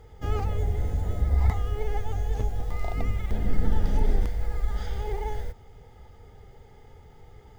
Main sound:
mosquito